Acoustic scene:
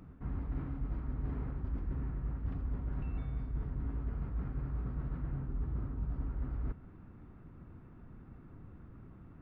car